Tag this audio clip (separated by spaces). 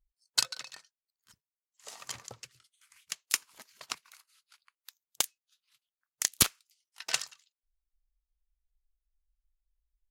drop Wood snap small